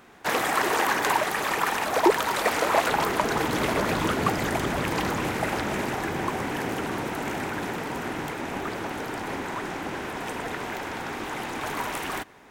water reflow among rocks, rumble of ocean waves at some distance. Recorded at San Pedrito Beach (Todos Santos, Baja California S, Mexico). Soundman OKM mics, Olympus Ls10 recorder